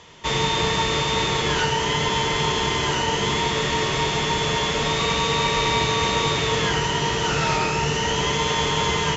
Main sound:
pump